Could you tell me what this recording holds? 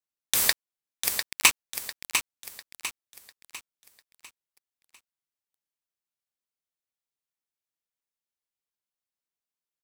open-can (clean)
open, opening, coke, can, drink, soda